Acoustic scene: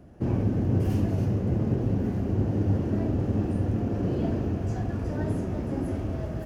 subway